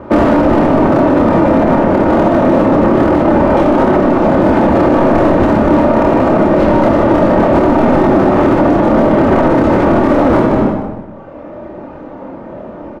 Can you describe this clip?
rain falling on a plastic greenhouse roof, soft. Olympus LS10 internal mics.
field-recording, rain, water